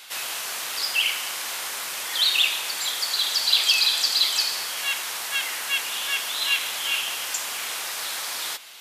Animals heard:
Ovenbird, Red-breasted Nuthatch, Red-eyed Vireo, Scarlet Tanager